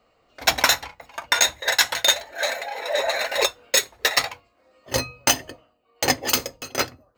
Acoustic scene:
kitchen